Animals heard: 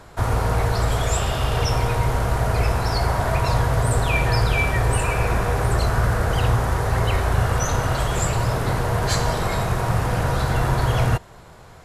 Baltimore Oriole, Gray Catbird